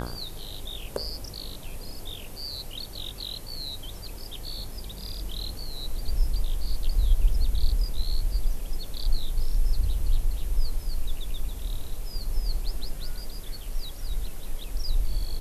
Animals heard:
Eurasian Skylark